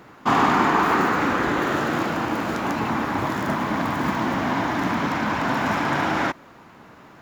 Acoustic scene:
street